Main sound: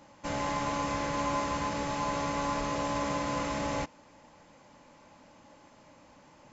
fan